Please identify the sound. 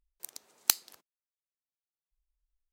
Watch Clasp Snap Closed
The sound of my Binger watch clasp being closed around my wrist.
Recorded with a Blue Yeti Pro microphone.
Watch, Watch-close, Watch-snap, Watch-snap-closed, Watch-sounds, Wristwatch